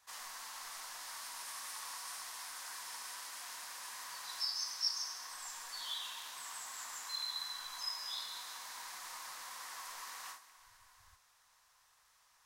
Oiseau nocturne rue du Volga Paris
A night bird singing in my small street rue du Volga, in the east of Paris.
There's a park here and they have energy all night since it's spring !
city, garden, nature, night-bird, paris, park